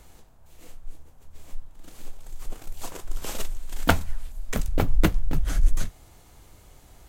Floor walking
floor, footsteps, Walking